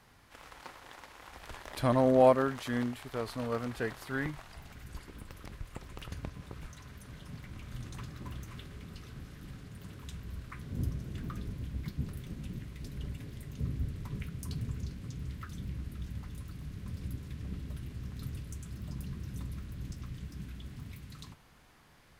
rain driveway tunnel drip 03
Water running through a concrete tube underneath my driveway, includes thunder and rain.
rain, stereo, thunder, tunnel, water